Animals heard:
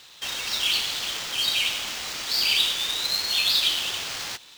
Eastern Wood pewee, Hermit Thrush, Red-eyed Vireo